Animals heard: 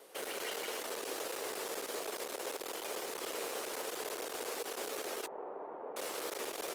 American Robin, Steller's Jay, Townsend's Warbler